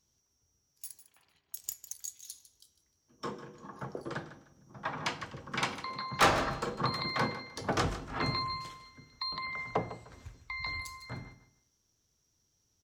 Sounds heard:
door open close, keychain, phone ringing